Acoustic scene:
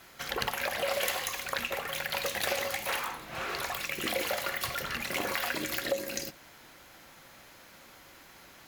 restroom